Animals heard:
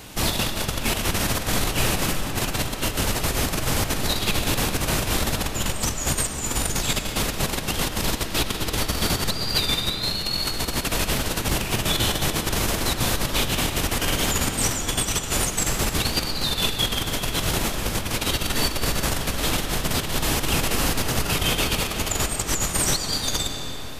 Black-throated Green Warbler, Blackburnian Warbler, Blue-headed Vireo, Eastern Wood pewee, Red-eyed Vireo